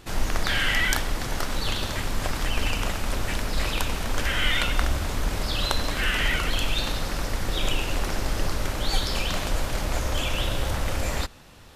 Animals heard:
Red-eyed Vireo, Unknown Mammal